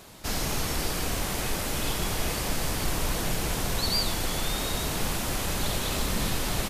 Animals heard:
Eastern Wood pewee, Red-eyed Vireo